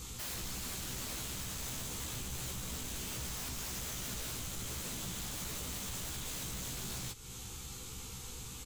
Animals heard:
Northern Parula, Pine Warbler